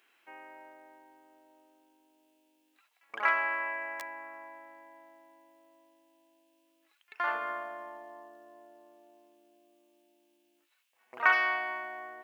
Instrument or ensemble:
electric guitar